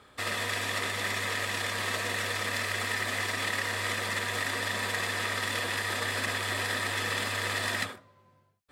grinding the coffee beans for 1 serving of espresso coffee
espresso, field-recording, machine